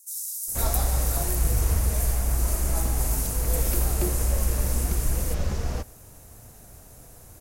Recorded this bit at the bus station on London Heathrow airport Terminal 3.